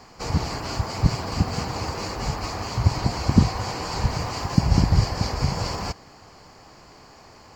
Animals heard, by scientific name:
Cicada orni